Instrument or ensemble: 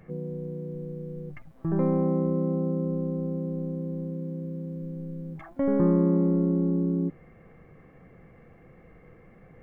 electric guitar